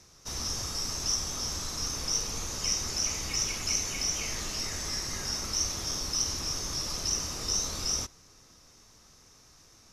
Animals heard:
Blue-gray Saltator, White-winged Becard, unidentified bird